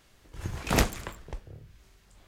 bag down 8
Can be used as a body hit possibly.
body-hit, impact, bag, rucksack